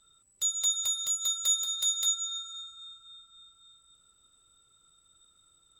service bell multi
The sound of a desktop service bell hit or rung once mostly for attention, or service. Sometimes this bell, or sound is used as a times up sound for contests, or to end a competition, or match.
bell, desktop-service-bell, multi-rings, noise, ring, service-bell, sound, times-up-bell